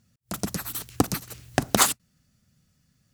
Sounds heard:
writing, domestic sounds and home sounds